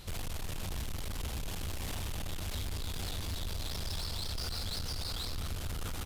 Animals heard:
American Crow, Common Yellowthroat, Ovenbird